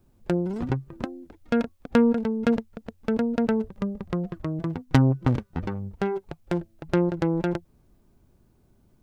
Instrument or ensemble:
acoustic guitar